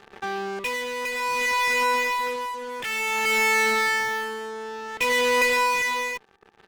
Guitar Harmonic 2 - Ping - 110bpm G
A looped 'ping' of three notes which will sit quite nicely on top of (or next to) my other upload which is unsurprisingly named 'Guitar Harmonic 1'.
fender, guitar, loop, rhythm, electric, clean